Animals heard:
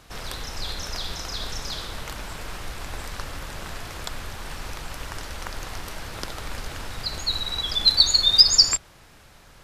Ovenbird, Winter Wren